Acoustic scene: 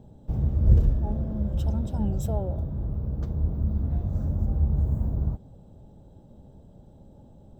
car